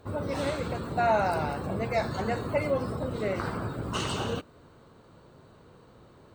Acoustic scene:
park